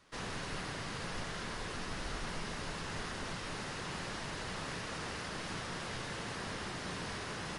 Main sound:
stream or river